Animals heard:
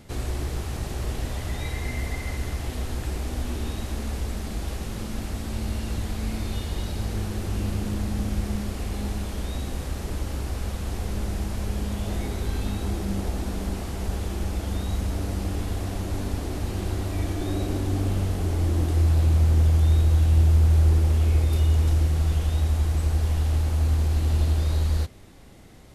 Eastern Wood-Pewee, Ovenbird, Pileated Woodpecker, Wood Thrush